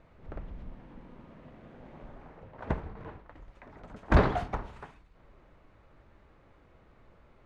Closing a large drawer
chaotic, clatter, crash, objects